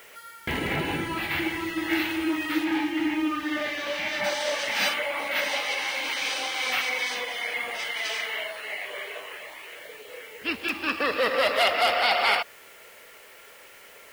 Remix of sound effects to provide a jump scare for a Halloween prop